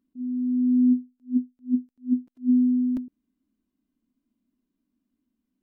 DAllios ouvertureVariée pulsation vermeture varié
opening Variation pulsation closing variation
250hz, sinus, waves